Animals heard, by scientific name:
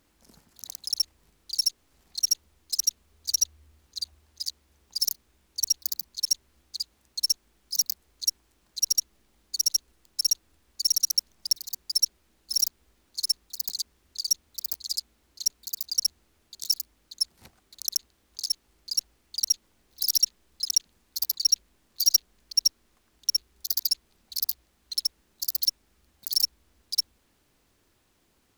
Acheta domesticus